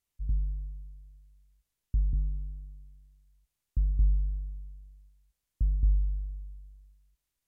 like stamping on an enormous analogue drum